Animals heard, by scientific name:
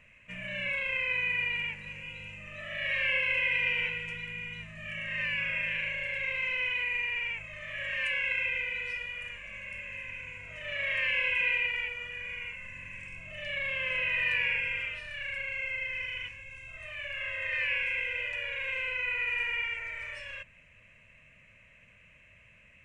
Ameerega picta, Dendropsophus minutus, Physalaemus albonotatus